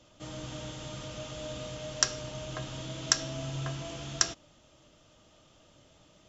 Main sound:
valve